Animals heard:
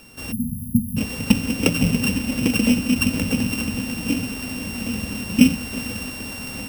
Mouse-colored Penduline-Tit